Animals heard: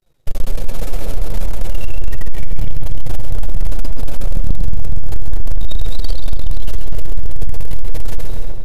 Dusky Flycatcher, Hermit Thrush